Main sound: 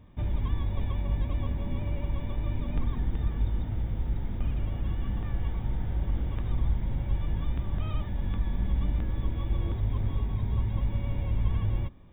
mosquito